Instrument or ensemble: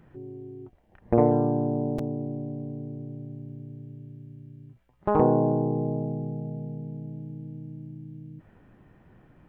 electric guitar